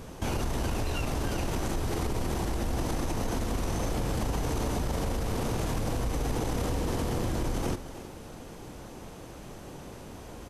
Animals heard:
Brown Jay